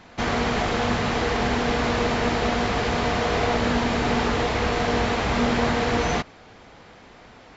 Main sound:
fan